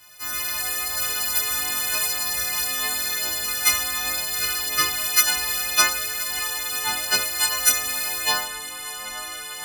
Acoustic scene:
kitchen